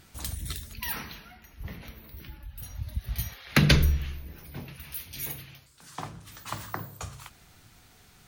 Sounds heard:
door open close, footsteps, keychain